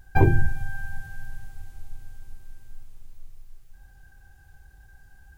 acoustic piano tone
acoustic, piano, realistic, wood